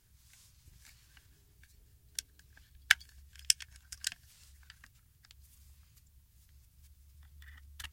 Loading a revolver and spinning it shut. Several times.
foley, gun, loading, revolver, spin